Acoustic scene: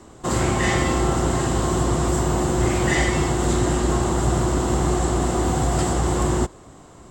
subway